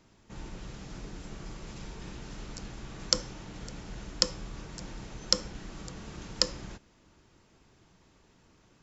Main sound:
valve